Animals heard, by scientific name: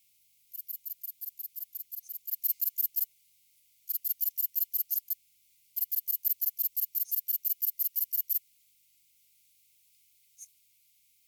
Sepiana sepium